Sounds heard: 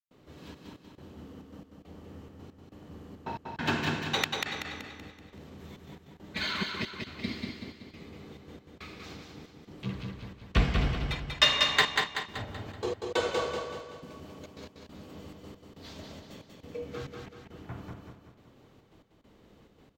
cutlery dishes, wardrobe drawer open close